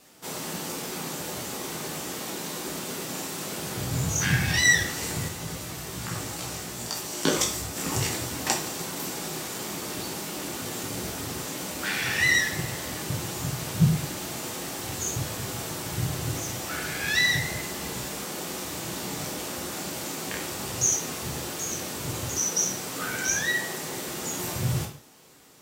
Kökar Oppsjön bird
Bird of prey circling around Oppsjön lake on the island of Kökar in Åland, Finland. Recorded from a hiking trail with an iPhone 4S internal mic.
bird, bird-of-prey, Finland, land